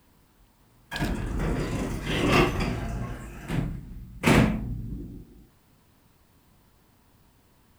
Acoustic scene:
elevator